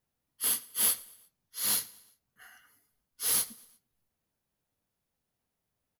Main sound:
sniff